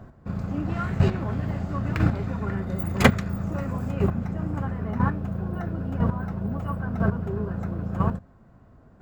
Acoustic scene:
car